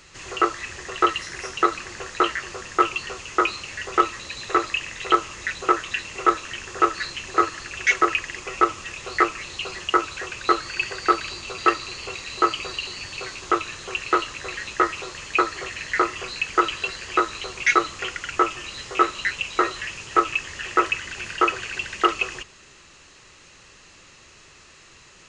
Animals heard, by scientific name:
Boana bischoffi, Boana faber, Boana leptolineata, Elachistocleis bicolor, Sphaenorhynchus surdus